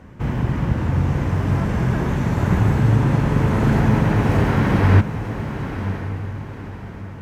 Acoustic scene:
street